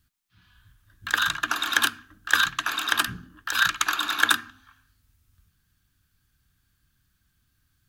A sample of and old phone with rotary dial when dialing 112. Recorded with samsung mobile phone. Some ambient noise is heard.
112, rotary, telephone, phone, antique, dial